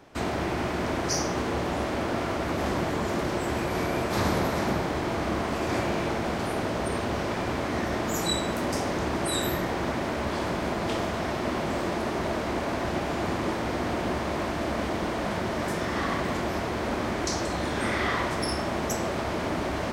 squirrel monkeys01
Squirrel monkeys calling and moving around their indoor exhibit. Recorded with a Zoom H2.